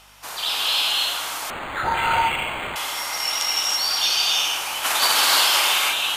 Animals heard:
Black-throated Green Warbler, Red-eyed Vireo